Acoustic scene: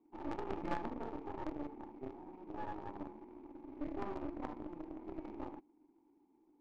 crowded indoor